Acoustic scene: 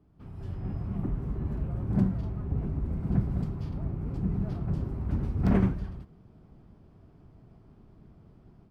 bus